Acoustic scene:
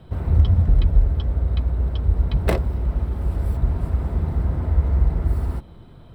car